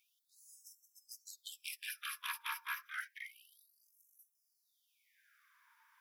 Demon evil laughing
My "evil" laughter slightly processed. Works wonderfully with some reverb. I left it dry on purpose.
laugh, scary